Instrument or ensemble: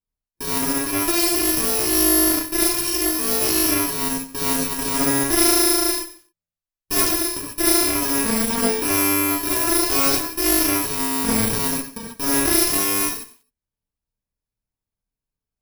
acoustic guitar